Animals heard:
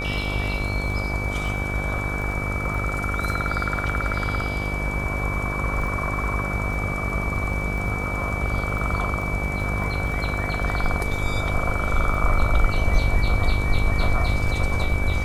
Common Grackle, Eastern Phoebe, Northern Cardinal, Red-winged Blackbird